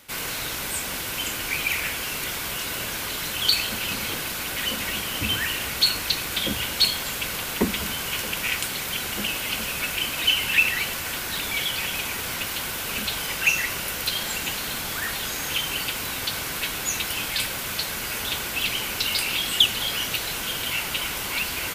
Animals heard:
Scarlet-chested Sunbird